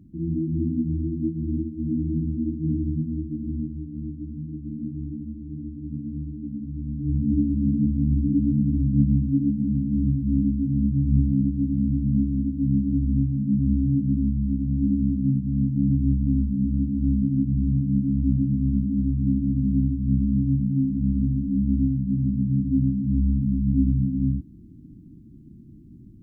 sound literally drawn, in the application Phonogramme, by Vincent LeBros
fft, metasynthesis, spooky